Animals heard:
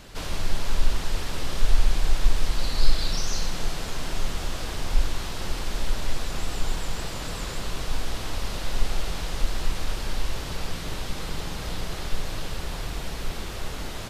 Black-and-white Warbler, Magnolia Warbler